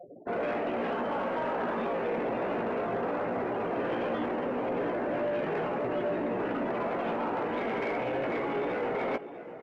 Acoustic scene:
crowded indoor